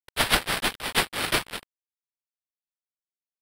Gravado em estúdio feito em garrafa de água contendo alguns grãos de arroz.
Recording in studio made with a bottle of water containing some grain of rice.
Gravado para a disciplina de Captação e Edição de Áudio do curso Rádio, TV e Internet, Universidade Anhembi Morumbi. São Paulo-SP. Brasil.
Recording for the discipline Captation and Edition of course Radio, Tv and Internet from University Anhembi Morumbi. São Paulo-SP/Brazil.